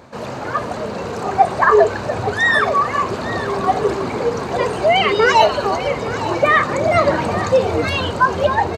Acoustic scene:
park